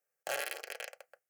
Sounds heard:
fart